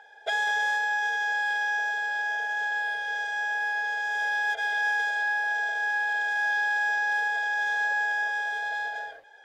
The erhu is an chinese string instrument with two strings,which is played
a lot in China. The samples are recordings from a free VST-instrument.
Bowed, Chinese, Erhu, Violin